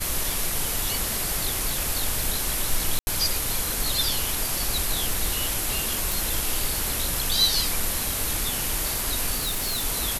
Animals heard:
Eurasian Skylark, Hawaii Amakihi